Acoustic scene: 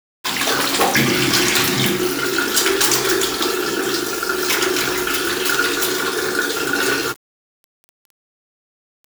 restroom